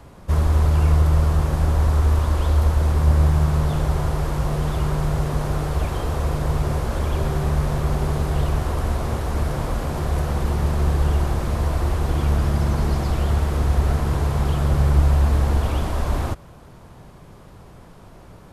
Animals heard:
Red-eyed Vireo